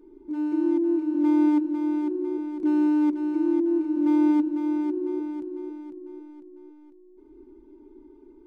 Freed-back - 8
Various flute-like sounds made by putting a mic into a tin can, and moving the speakers around it to get different notes. Ambient, good for meditation music and chill.
feedback, flutes